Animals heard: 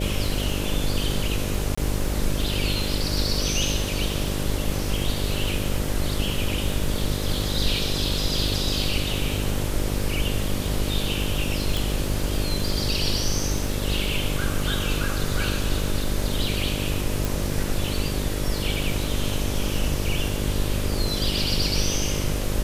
American Crow, Black-throated Blue Warbler, Eastern Wood pewee, Ovenbird, Red-eyed Vireo